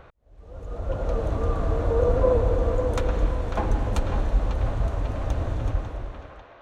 Wind and fire
Windy day in Tuscany, I recorded the blowing wind and the bouncing fireplace.
Raw recording with phone and editing with garageband
LPC